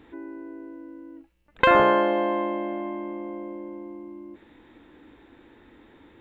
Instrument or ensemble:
electric guitar